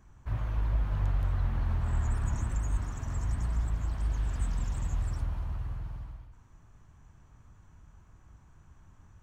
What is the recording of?
Birds sound pájaros
Paisaje sonoro del Campus de la Universidad Europea de Madrid.
European University of Madrid campus soundscape.
Sonido de pájaros
Birds sound
Universidad-Europea-de-Madrid, paisaje-sonoro, UEM, birds, soundscape, pajaros